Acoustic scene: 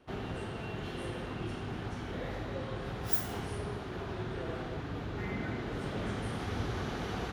subway station